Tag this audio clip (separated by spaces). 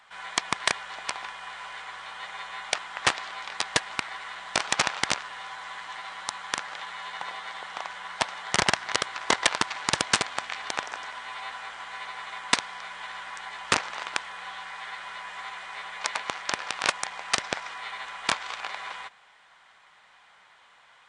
electronic noise radio shortwave static vlf